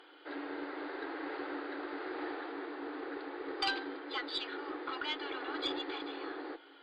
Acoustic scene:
car